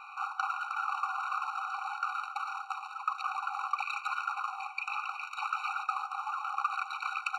Underwater (small river)
This is a first attempt to record sound underwater, I build a small hydrophone according to the instruction gave us by digifishmusic, I could probably make it better but all considered I'm pleased whit it. The Hydrophone was placed in a small river near where I live, just below the water surface but unfortunately it kept bouncing against the rocks so it's a bit noisy. Enjoy!
bubbling, hydrophone, river, stream, underwater, water